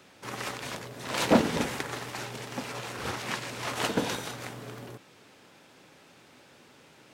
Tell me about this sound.
Bathroom PaperBath
sound of paper